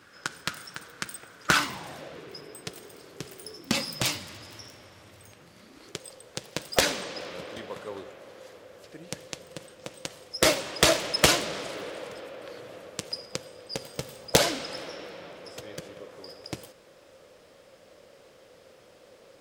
adult professional boxer hits punching bag with trainer comments in Russian 02
Professional boxer hits punching bag while training routine, his trainer gives some comments in Russian language. Huge reverberant gym.
Recorded with Zoom F8 field recorder & Rode NTG3 boom mic.
training, hits, punching, gym, fighter, kid, box, boxing, trainer, sport, Russian, punch, boy, punching-bag